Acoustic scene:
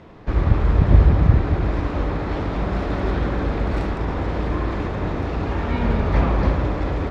residential area